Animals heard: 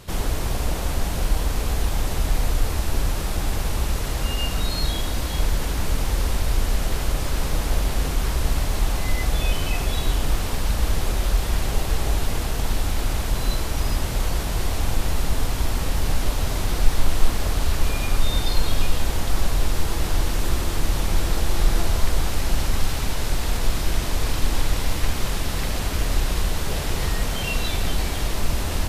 Hermit Thrush